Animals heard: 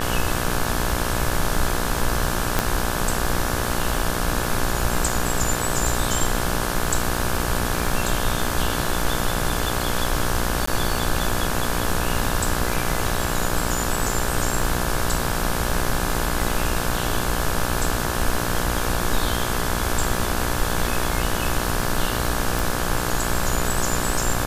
Blackburnian Warbler, Blue-headed Vireo, Red Crossbill, Swainson's Thrush